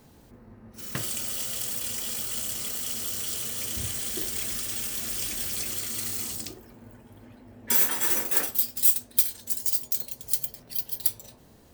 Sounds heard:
cutlery dishes, running water